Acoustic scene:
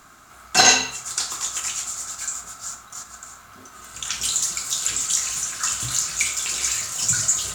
restroom